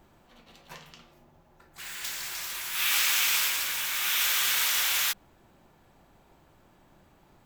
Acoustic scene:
restroom